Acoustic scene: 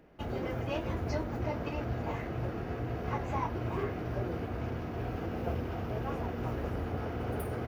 subway